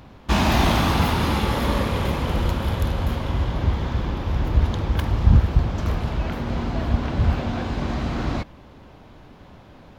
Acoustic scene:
residential area